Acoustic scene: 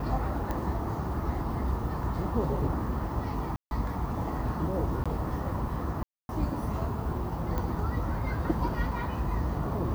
park